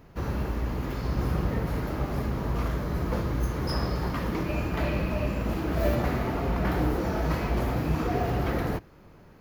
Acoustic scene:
subway station